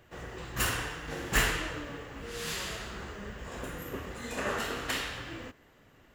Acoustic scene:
restaurant